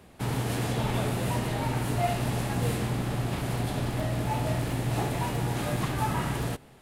Recorded with Zoom H4n
On board Stereo Mics
The ambience of the checkout area of Walmart.